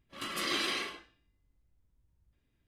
pans banging around in a kitchen
recorded on 10 September 2009 using a Zoom H4 recorder